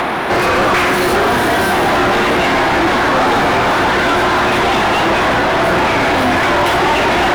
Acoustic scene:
crowded indoor